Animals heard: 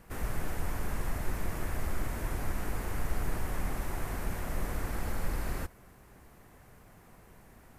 Dark-eyed Junco